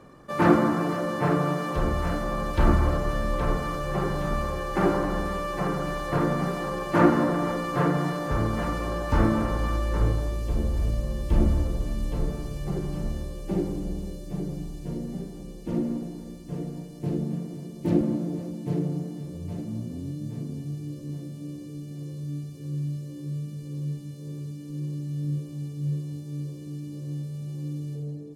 Tension orchestra chords.
synths:ableton live,kontakt.
contrabass, loops, orchestral, instruments, orchestra, strings, soundtrack, music, classic, chords, original, Tension, ensemble, bowing